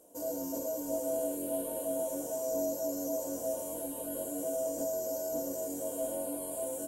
The intense and violent, yet muted sounding of a complex digital whistle.
I am a software engineer specializing in low-code development, with a strong focus on building secure, scalable applications using Quickbase and cloud-integrated automation platforms.
intense, digital, whistle, muted